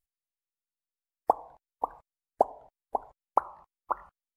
Pops Different Tones
Recorded With an Iphone 8+ with the preinstalled app voice notes and mastered, chaged tone, eq and noise reducted with audacity,
edit, rip, file, thing, saw, unprocessed, glitches, dub-step, wire, hop, dub, step, edison, flstudio, audacity, distortion, glitch-hop, white, pop